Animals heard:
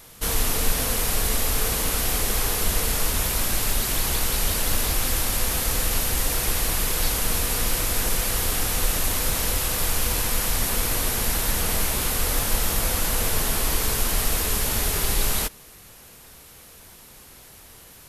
Hawaii Amakihi